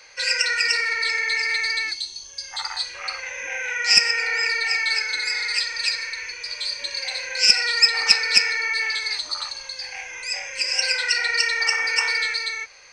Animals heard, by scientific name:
Boana raniceps, Dendropsophus minutus, Dendropsophus nanus, Leptodactylus labyrinthicus, Phyllomedusa sauvagii, Physalaemus albonotatus